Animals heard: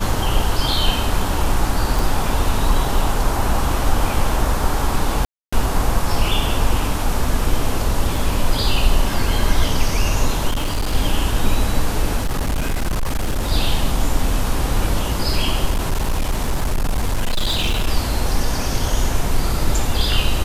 American Robin, Black-throated Blue Warbler, Eastern Wood pewee, Red-eyed Vireo